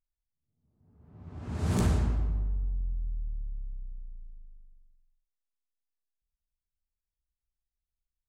once again i placed some microphones in my studio and recorded a hit on my couch and mixed a bassdrop to it to make the impact even more brutal. Useful for impacts of any kind